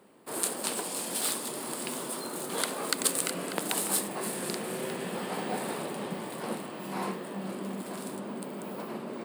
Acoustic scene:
bus